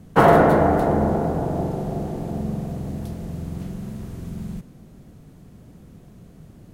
Metal Hit 12
A bunch of different metal sounds. Hits etc.
MetalHit, Steampunk, Weapon, Sword, Metal, Machinery, Industrial